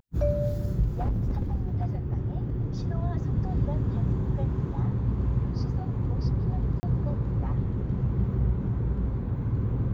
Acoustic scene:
car